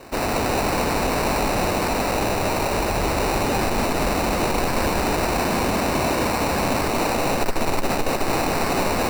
Captured in a small she-oak forest on the edge of Pink Lakes, a salt lake in Murray Sunset National Park , Victoria Australia. The wind sings beautifully through these trees.
Recorded with a MS set up using a Sennheiser 416 paired with Sennheiser Mkh-70 into a Zoom H4n. I then synced this up with another recording from a different position using a Zoom 4n.